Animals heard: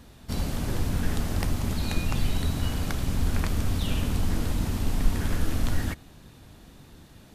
Blue-headed Vireo, Hermit Thrush, Swainson's Thrush